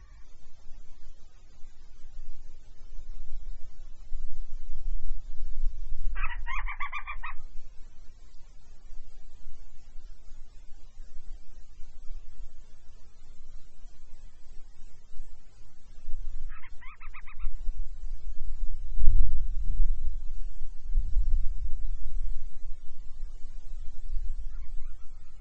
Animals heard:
Band-rumped Storm-Petrel